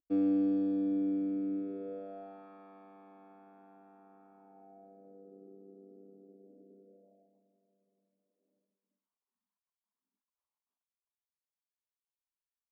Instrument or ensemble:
harpsichord